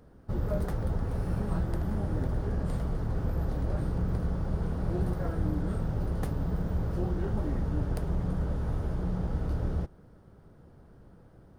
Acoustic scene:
bus